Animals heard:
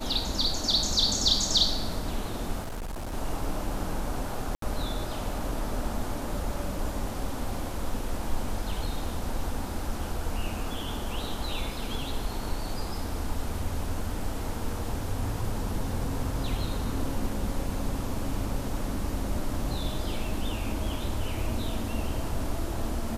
Blue-headed Vireo, Ovenbird, Prairie Warbler, Scarlet Tanager